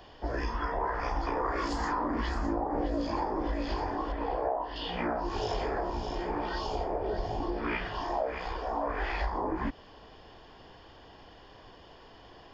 i just messed with some effects on vocals for a song. finally i got this
ghostly, speech, voices